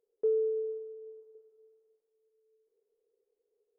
215415 unfa ping modified
Sonar ping sound made by unfa.